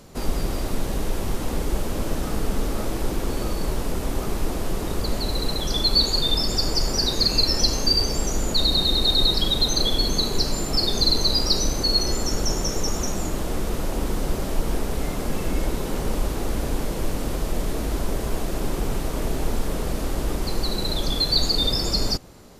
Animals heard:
American Crow, Black-throated Green Warbler, Hermit Thrush, Winter Wren, Yellow-rumped Warbler